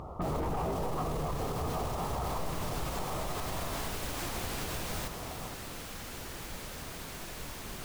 Popcorn Pop 16X Slower
The sound of a single piece of popcorn popping slowed 16 times. What happened in 937 ms now takes 15 seconds. Recording chain: AT3032 stereo microphones - Edirol R44 digital recorder.
popcorn, slow, pop, boom, explode, bang, experimental, forensic-sound